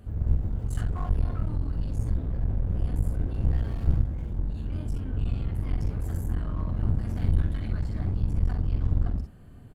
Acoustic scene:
car